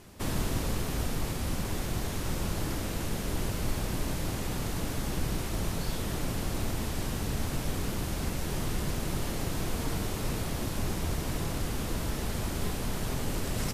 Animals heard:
Golden-crowned Kinglet, Red-eyed Vireo